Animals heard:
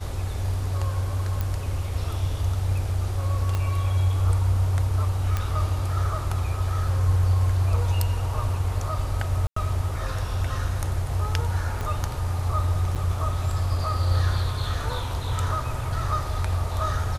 American Crow, Canada Goose, Common Grackle, Red-winged Blackbird, Swamp Sparrow, Wood Thrush